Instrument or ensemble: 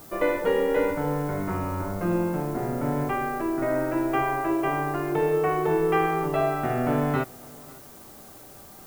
solo piano